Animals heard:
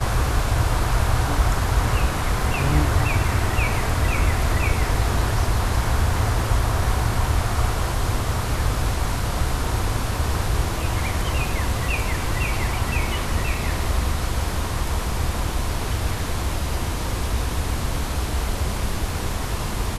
Northern Cardinal